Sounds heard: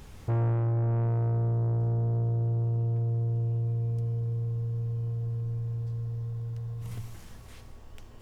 acoustic guitar, guitar, plucked string instrument, musical instrument, music